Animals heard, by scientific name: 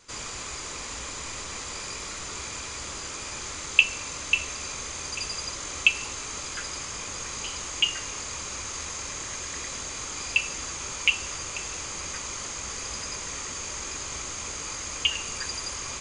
Sphaenorhynchus surdus